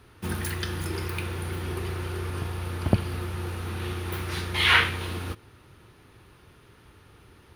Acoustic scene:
restroom